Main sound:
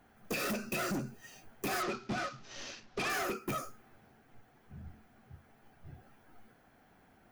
cough